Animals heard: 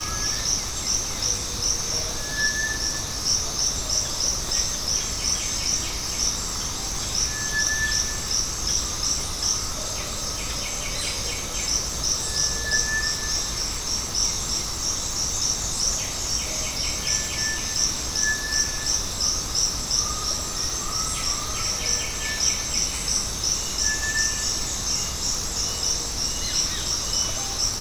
Black-faced Antthrush, Bluish-fronted Jacamar, Cinereous Tinamou, Gray-fronted Dove, Little Tinamou, Russet-backed Oropendola, Undulated Tinamou, White-winged Becard